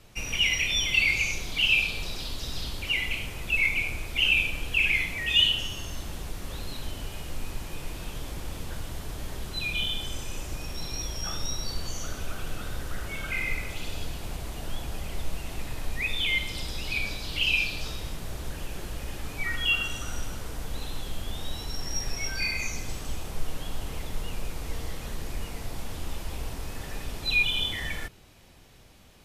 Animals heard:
American Crow, American Robin, Black-throated Green Warbler, Eastern Wood pewee, Ovenbird, Wood Thrush